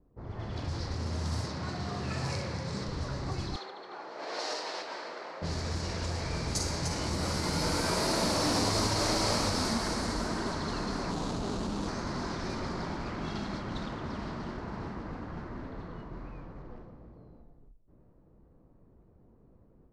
urban neighbourhood
recorded in germany, magdeburg out of a window on the third floor at afternoon.
some people talking, birds are tweeting and a bus is driving by.
atmosphere, bus, car, cars, neighbourhood, people, talking, tweet, urban